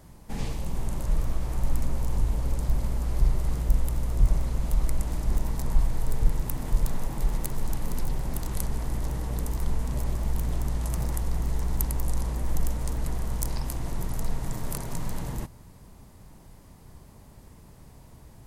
Raw recording of sounds of tadpoles making bubbles recorded with Olympus DS-40 with Sony ECMDS70P.